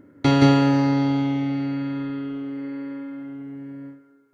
piano-hit-var1
I like this piano hit and i made 2 of these but in different variations. Thank You!
2Notes, Hit, Piano, PianoHit